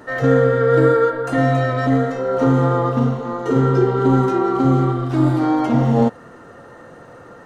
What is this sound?
‘Dry Grassland’ - music loop
I created this short mp4 loop on GarageBand. It has a slow plodding rhythm and an ethnic vibe. Although it has a start and finish it plays well as a loop.